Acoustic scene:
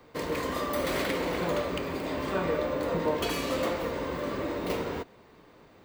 restaurant